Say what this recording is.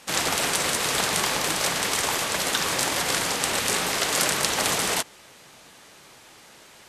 Short break in a two hour thunderstorm, with a blackbird starting to sing,
then heavy rain and distant thunder, recorded at the veranda of my house in a
suburb of Cologne, Germany, June 1997, late afternoon. Stereo, Dat-recorder.
water, weather, storm, rain, lightning, ambient, nature, thunder, field-recording